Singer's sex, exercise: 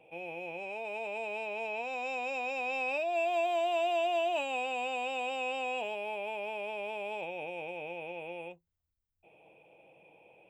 male, arpeggios